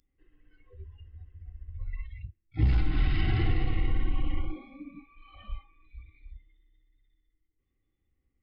a more advanced beast roar from the first.